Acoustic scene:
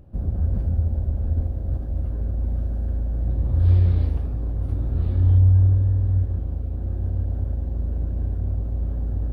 car